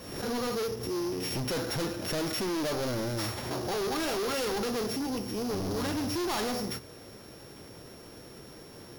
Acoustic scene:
crowded indoor